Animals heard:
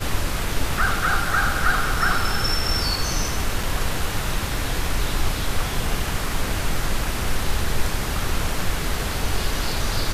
American Crow, Black-throated Green Warbler, Ovenbird